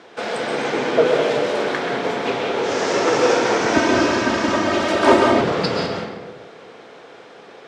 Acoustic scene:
subway